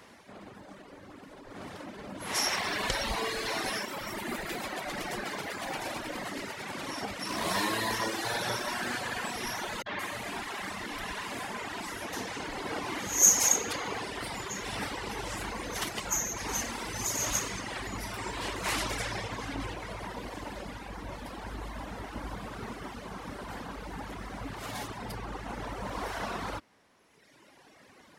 1 minute of Brisbane city around midnight.